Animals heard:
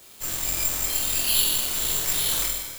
Hermit Thrush, Ovenbird, Red-eyed Vireo